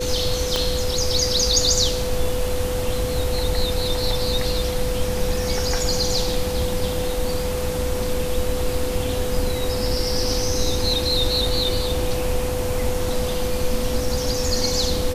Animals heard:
Black-throated Blue Warbler, Chestnut-sided Warbler, Ovenbird, Wood Thrush